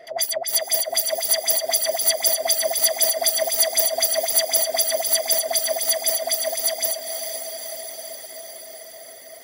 I took a square sound, of 15 seconds. Then I added a Wahwah and the effect to melt at opening and to melt in closure.
sound, square